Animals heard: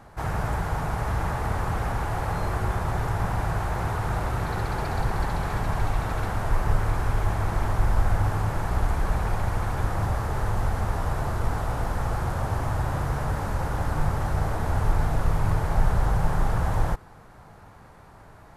Black-capped Chickadee